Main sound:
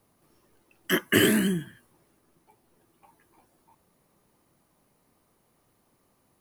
throat clearing